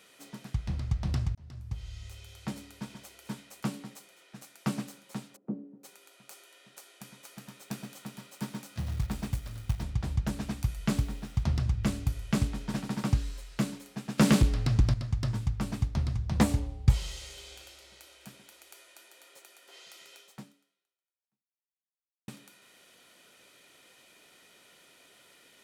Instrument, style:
drum kit, jazz